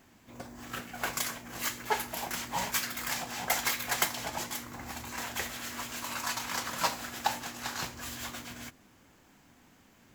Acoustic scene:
kitchen